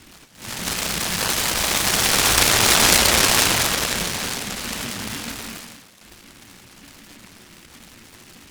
A passing car with appr. 100 km/h on a wet road